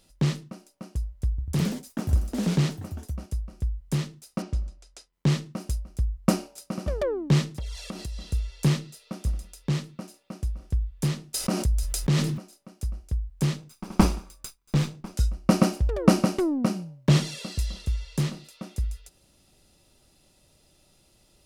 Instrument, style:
drum kit, latin